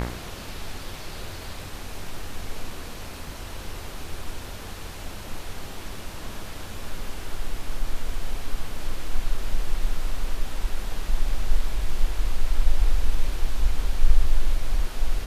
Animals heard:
Ovenbird